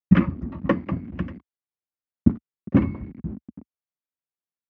awfulTHEaudio runterfallen 04
2 things falling on an carpet ground touching an metal chair, taken with AKGc4000b
thing, metal, carpet, ground, falling-down